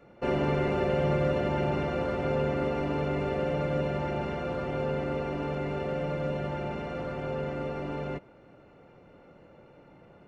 The Ancient Manuscripts
This is a short stab of music that I think sounds a bit like the shimmering strings often found at the edges of an Elder Scrolls background theme. I would try to compose more but I don't have that kind of talent of really know what I'm doing.
ambience, atmosphere, atmospheric, background, drama, Elder-Scrolls, film, game, game-music, incidental-music, moody, Morrowind, music, Oblivion, roleplaying, rpg, Skyrim, theme, videogame